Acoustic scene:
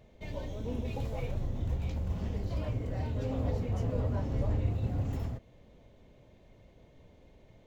bus